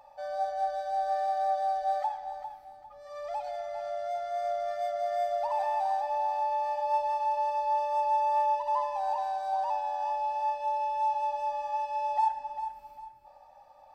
D5 Native American Style Flute 2
This is my D5 Native American Style backpack flute. I have had some problems with a few who use my stuff as their own and when someone else wants to use it they can't. It is a big mess to get cleared up. So please, please do the right thing so whoever wants to use it can.
D5 flute with a drone overlay.
Enjoy
unplugged, canyon, style, soothing